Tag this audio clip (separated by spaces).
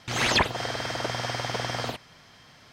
sweep shortwave